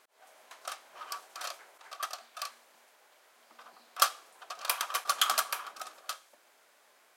Plastic Shutter
This was simply a recording of my plastic air vent rattling in the kitchen. I cleaned up the recoding using Pro Tools. Enjoy :)